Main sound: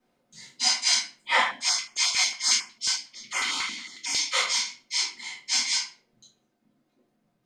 sniff